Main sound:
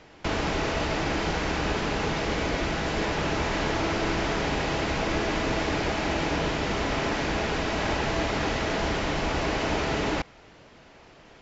fan